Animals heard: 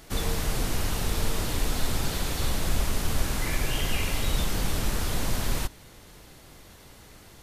Hermit Thrush, Ovenbird, Swainson's Thrush